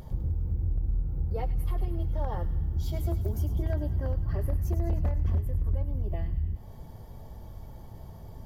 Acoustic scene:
car